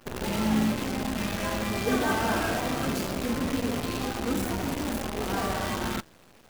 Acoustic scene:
cafe